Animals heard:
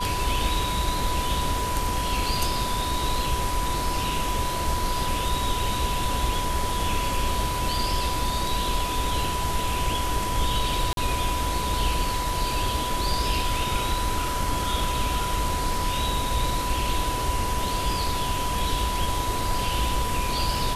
Eastern Wood-Pewee, Red-eyed Vireo, unidentified bird